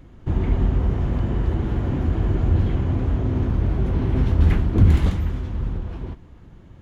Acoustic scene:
bus